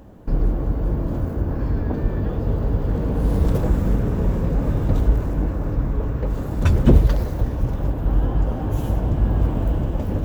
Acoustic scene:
car